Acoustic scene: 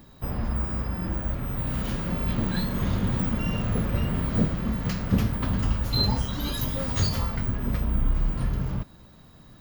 bus